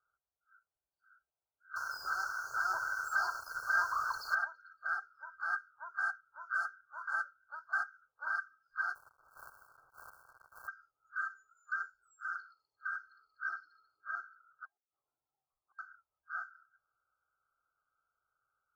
Water Birds - 1
bird, birds, duck, ducks, goose, honk, water